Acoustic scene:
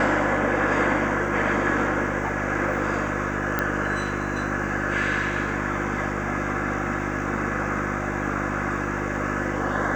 subway